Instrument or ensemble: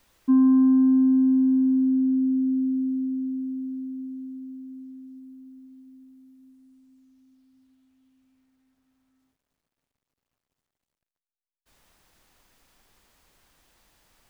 vibraphone